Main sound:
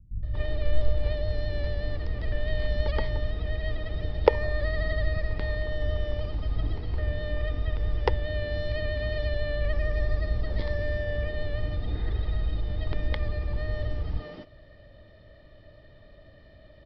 mosquito